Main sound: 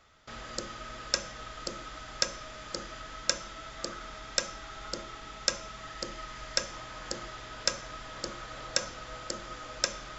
valve